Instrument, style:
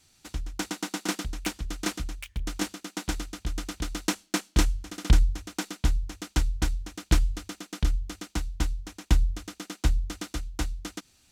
drum kit, jazz